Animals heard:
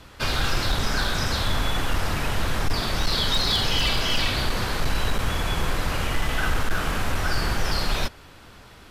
American Crow, Black-capped Chickadee, Louisiana Waterthrush, Ovenbird, Veery